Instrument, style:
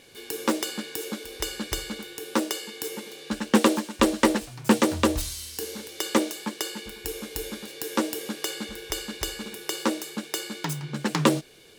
drum kit, afrocuban